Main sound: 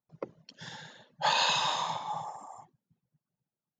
sigh